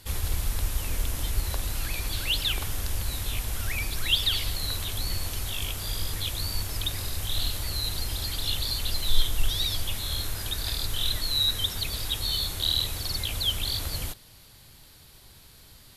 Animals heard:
Eurasian Skylark, Hawaii Amakihi, Hawaii Elepaio